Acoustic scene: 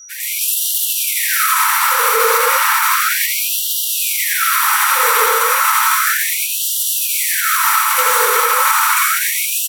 restroom